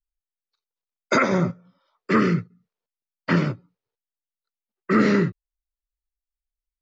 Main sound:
throat clearing